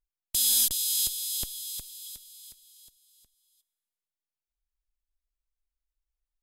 I used FL Studio 11 to create this effect, I filter the sound with Gross Beat plugins.
fxs, future, digital, lo-fi, sound-effect, computer, electric, robotic, sound-design, fx, freaky